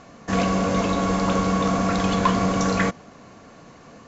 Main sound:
pump